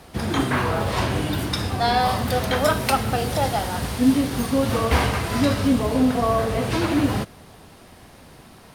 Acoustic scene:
restaurant